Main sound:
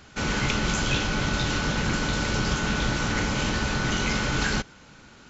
pump